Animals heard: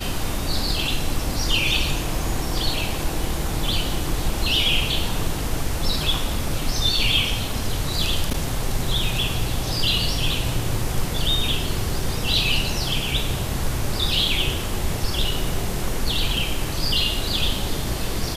Chestnut-sided Warbler, Eastern Wood pewee, Red-eyed Vireo